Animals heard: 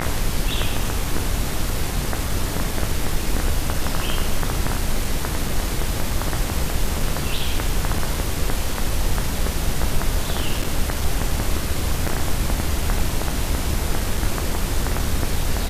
Ovenbird, Red-eyed Vireo